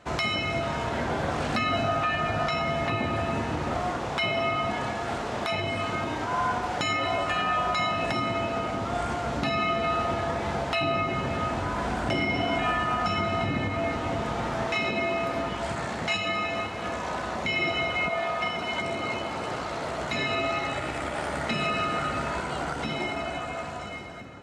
Distant bells and traffic
A recording made during the Tennjin festival in Osaka Japan. A boat playing bells recorded as it passes by under a busy bridge.